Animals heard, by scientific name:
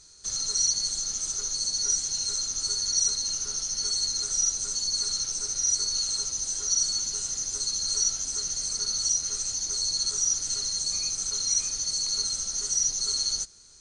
Boana albomarginata, Boana faber, Scinax alter